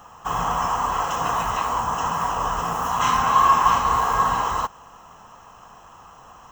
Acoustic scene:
park